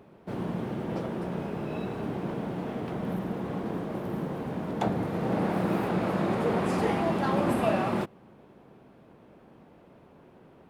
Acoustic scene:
subway